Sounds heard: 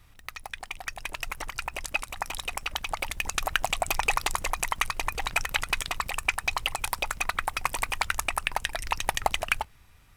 liquid